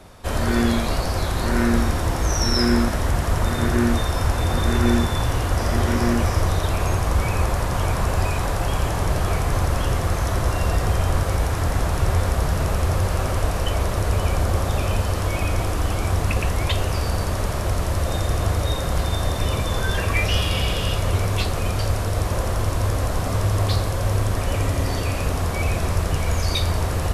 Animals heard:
American Robin, Common Yellowthroat, Red-winged Blackbird, Song Sparrow